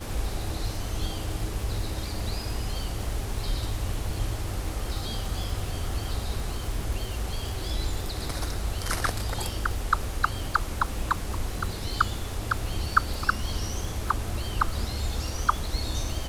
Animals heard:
American Goldfinch